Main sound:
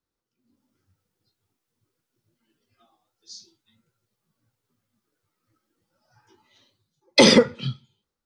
cough